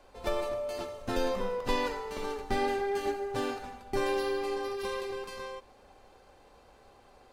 Positive tune - two guitars
Positive guitar tune - two guitars.
acoustic, atmospheric, experimental, guitar, music, tune